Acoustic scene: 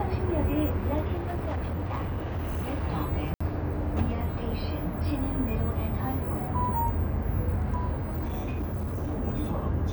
bus